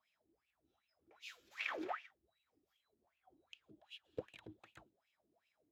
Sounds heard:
keyboard typing